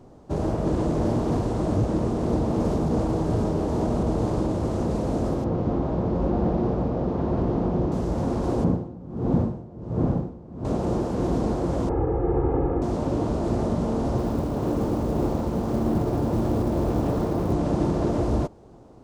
black hole shower drain
Short music track made with a Teenage Engineering OP-1 on May 2018.
Consists of many many layers of a shower sound recorded with a Zoom H4n Pro, sent through an arpeggiator to create a choir-like effect. Some additional mastering (mostly spatialization and compression) was additionally done on Ableton Live.
shower, h4n-zoom, music, teenage-engineering, ambient, song, noise, op-1, stereo